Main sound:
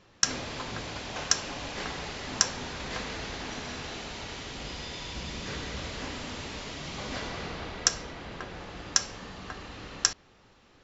valve